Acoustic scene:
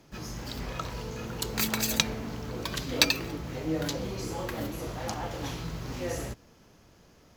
restaurant